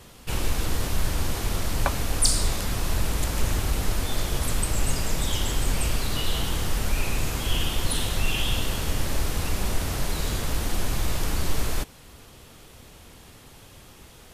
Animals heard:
Eastern Chipmunk, Scarlet Tanager